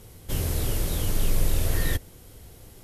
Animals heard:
Erckel's Francolin, Eurasian Skylark